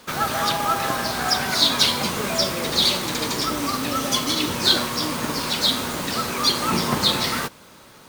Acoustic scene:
park